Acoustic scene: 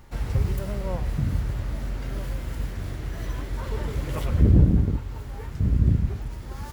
residential area